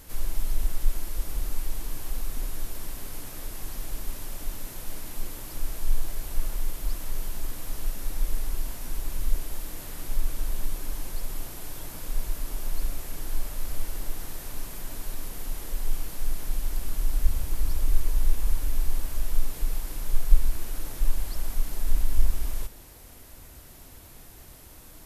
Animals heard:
American Pipit